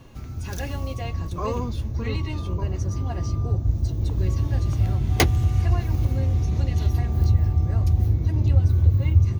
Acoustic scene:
car